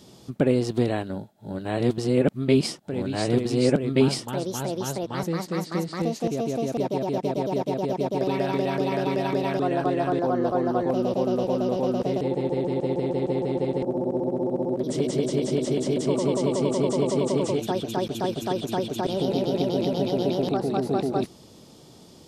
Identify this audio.
05-rapping.choral
experimental, male, mix, random, rapping, rhythm, spanish, syllable, voice